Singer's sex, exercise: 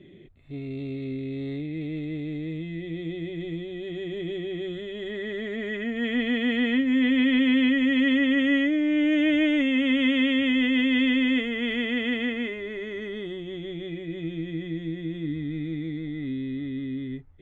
male, scales